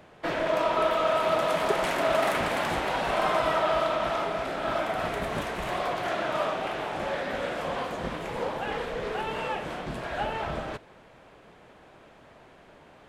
Football Crowd - Chanting Pochettino - Southampton Vs Hull at Saint Mary's Stadium
Recorded at Southampton FC Saint Mary's stadium. Southampton VS Hull. Crowd chanting for Pochettino (Manager).